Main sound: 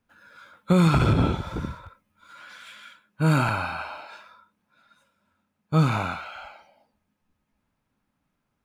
sigh